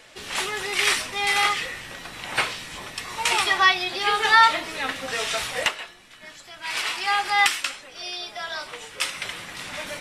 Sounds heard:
conversation, speech, human voice